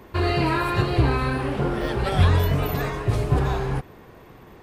New Orleans Street Life
Sound of a live jazz band and a mix of tourists and colorful locals at the French Market in New Orleans
street, life, jazz, ambience, tourists, new, instruments, new-orleans, orleans, blues